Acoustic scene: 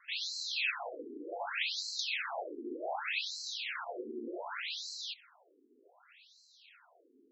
subway